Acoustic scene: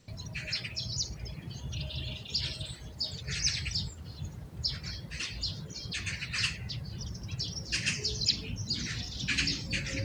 park